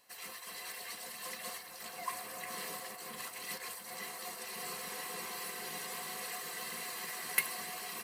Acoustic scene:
kitchen